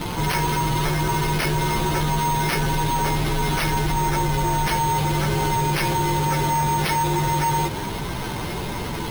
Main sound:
valve